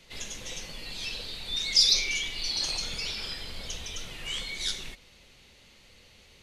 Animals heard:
Apapane, Hawaii Akepa, Iiwi, Warbling White-eye